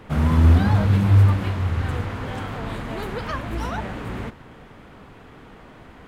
yonge street 01
Walking North on Yonge Street in Toronto. This is a popular shopping area and despite being late at night it was rather busy. At about 4:40 I walk by some street performers playing drums.Recorded with Sound Professional in-ear binaural mics into Zoom H4.
people, city, outside, traffic, toronto, crowd, phonography, field-recording, binaural, street, noise, canada